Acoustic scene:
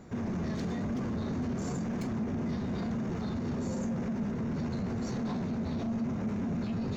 subway